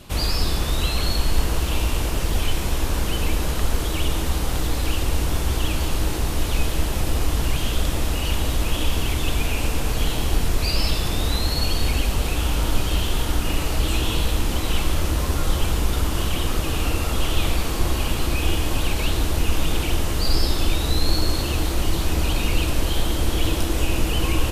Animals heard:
Eastern Wood pewee, Ovenbird, Red-eyed Vireo